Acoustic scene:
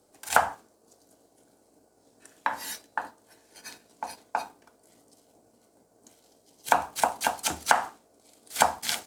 kitchen